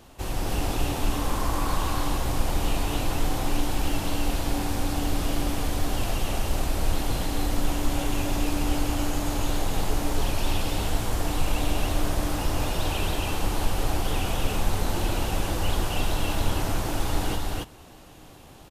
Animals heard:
Hairy Woodpecker, Red-eyed Vireo